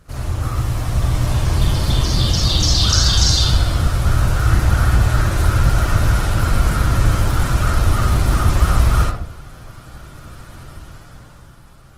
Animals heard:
American Crow, Ovenbird